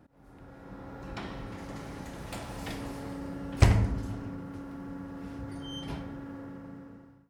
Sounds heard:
sliding door, slam, door, domestic sounds and home sounds